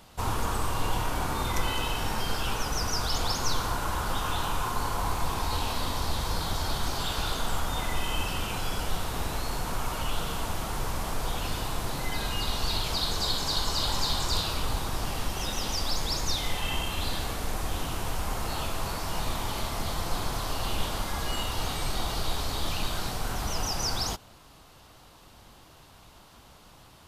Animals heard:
Blackburnian Warbler, Chestnut-sided Warbler, Eastern Wood pewee, Ovenbird, Red-eyed Vireo, Wood Thrush